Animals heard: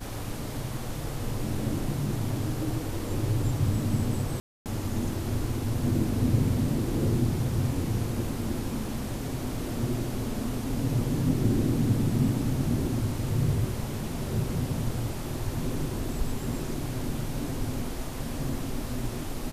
Golden-crowned Kinglet